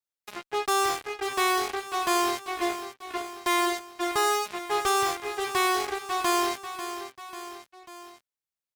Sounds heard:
ringtone, telephone, alarm